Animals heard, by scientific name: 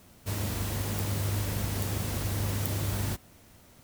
Ancistrura nigrovittata